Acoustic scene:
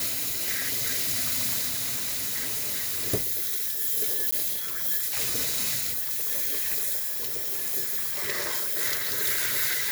kitchen